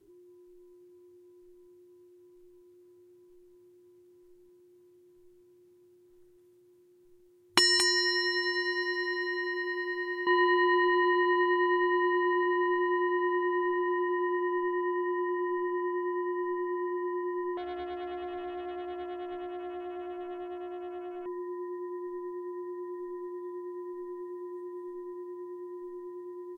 Himalayan Singing Bowl #1A
Sound sample of antique singing bowl from Nepal in my collection, played and recorded by myself. Processing done in Audacity; mic is Zoom H4N.
bell, bowl, brass, bronze, chime, clang, ding, drone, gong, harmonic, hit, meditation, metal, metallic, percussion, ring, singing-bowl, strike, tibetan, tibetan-bowl, ting